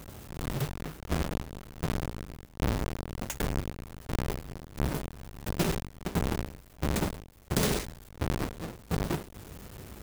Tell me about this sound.
Getting down from stairs
floor, downstairs, steps, footsteps, walk, walking, stairs